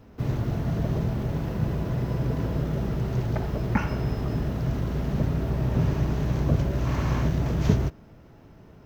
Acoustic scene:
car